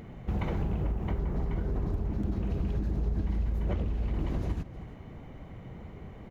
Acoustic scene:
bus